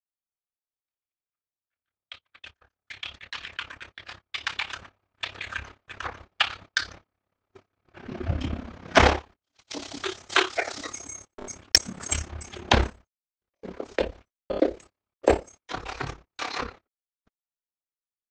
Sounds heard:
door open close, keyboard typing, keychain, wardrobe drawer open close